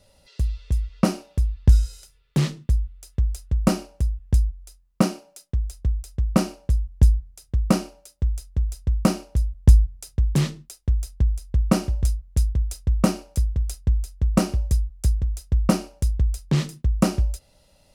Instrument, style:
drum kit, rock